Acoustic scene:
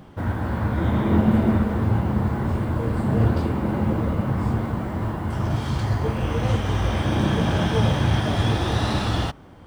residential area